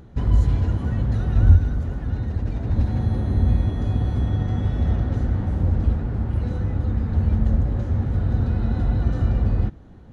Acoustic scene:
car